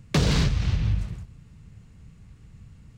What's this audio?
Sampled from my beloved Yamaha RM1x groovebox (that later got stolen during a break-in).
explode, Yamaha-RM1x